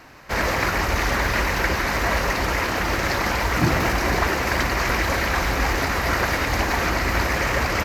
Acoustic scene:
park